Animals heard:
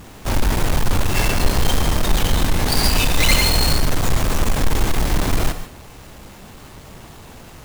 Blackburnian Warbler, Blue-headed Vireo, Eastern Wood pewee, Hermit Thrush, White-breasted Nuthatch, Wood Thrush